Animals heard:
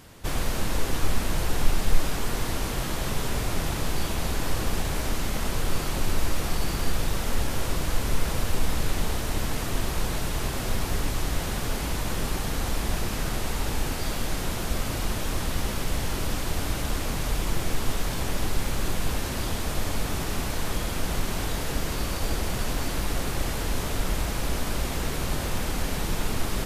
Black-throated Green Warbler, Hairy Woodpecker